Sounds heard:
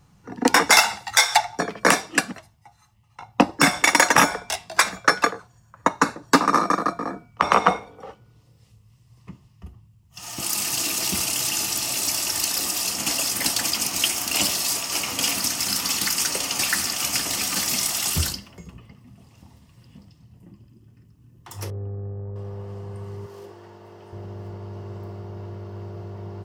cutlery dishes, microwave, running water